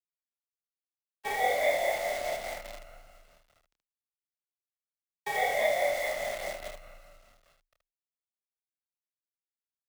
Metallic Chaos Noise (120bpm)
A part of the Metallic Chaos loop.
MachineDroid, Robot, Metallic, Noise, Terminator, loop, Ambient, Industrial, Factory, Metal